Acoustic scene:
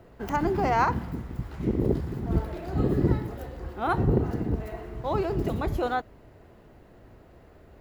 residential area